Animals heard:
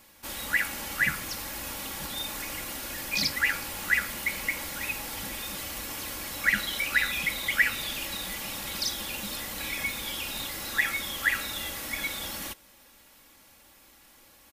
Slate-colored Boubou, White-browed Robin-Chat